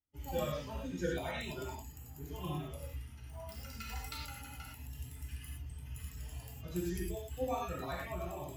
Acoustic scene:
crowded indoor